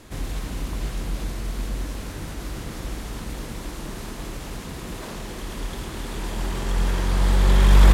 tata hungary roundabout with fountain 20080718
Summer Friday night in the city, cars going by, the fountain in the middle of the roundabout babbles. Recorded using Rode NT4 -> custom-built Green preamp -> M-Audio MicroTrack. Unprocessed.
babble, cars, city, fountain, friday, hungary, night, summer, tata